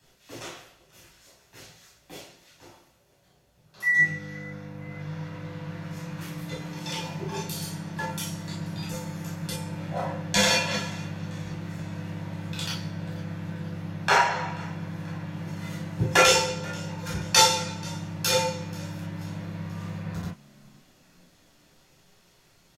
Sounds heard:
cutlery dishes, footsteps, microwave